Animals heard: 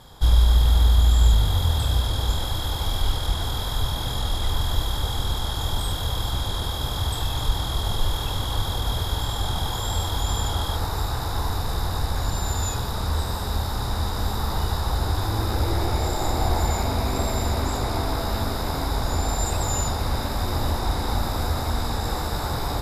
Cedar Waxwing